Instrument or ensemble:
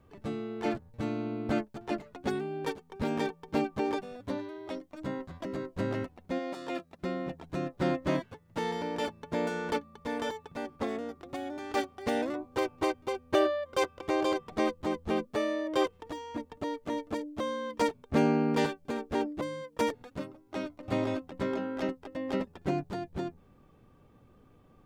acoustic guitar